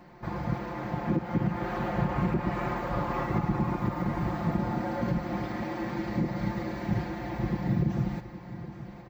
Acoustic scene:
street